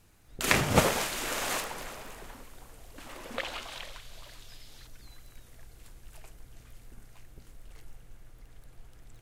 POOL CANONBALL DIVE 1
-Canon-ball into backyard pool
canonball, canon-ball, pool, waves, splashing, canon, swimming, dive, splash, swim, diving, water